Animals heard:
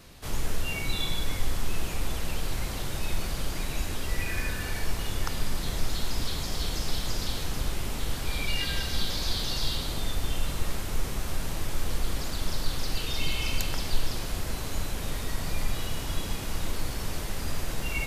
Hermit Thrush, Ovenbird, Rose-breasted Grosbeak, Winter Wren, Wood Thrush